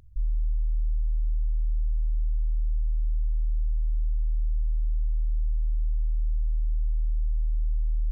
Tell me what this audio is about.
fx-bass-01
Deep bass fx.
fx, bass